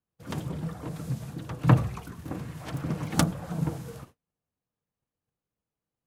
Oar Hinges On Rowboat
recorded at Schuyler Lake near Minden, Ontario
recorded on a SONY PCM D50 in XY pattern